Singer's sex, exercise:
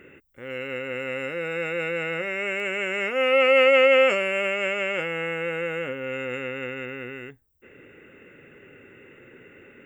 male, arpeggios